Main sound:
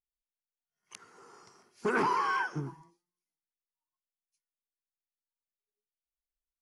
cough